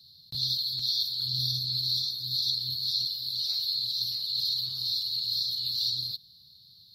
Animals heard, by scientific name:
Cyclochila australasiae